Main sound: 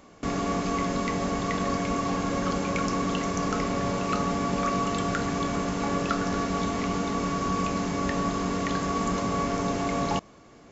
pump